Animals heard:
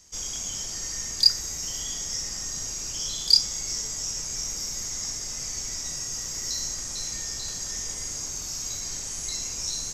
Amazonian Motmot, Black-faced Antthrush, Hauxwell's Thrush, Rufous-fronted Antthrush